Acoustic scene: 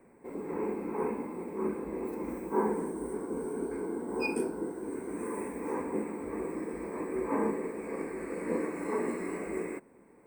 elevator